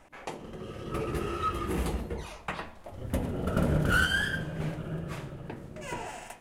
Old metal Door, recorded with Zoom H4N
close, Metal, Old, open, Door